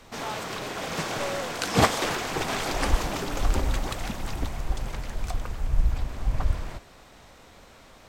Recorded in mid summer near Southwest Harbor on Mt. Desert Island off the Maine coast with a Marantz PMD661 and an Audio Technica BP4025 stereo mic. Small waves on a rocky beach.
Maine, ocean, waves, shore, surf, field-recording, sea, coast